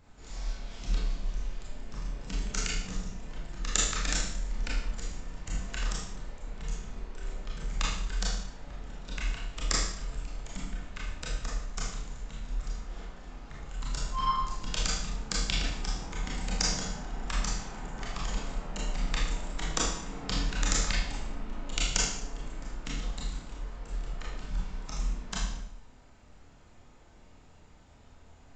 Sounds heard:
keyboard typing, phone ringing